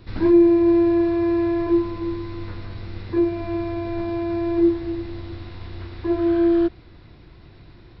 A alarm sound recorded with the Sony A7RII in slowmotion mode, sounded pretty cool and had to share it with you guys. Credits would be much obliged.